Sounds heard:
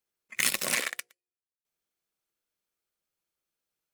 crushing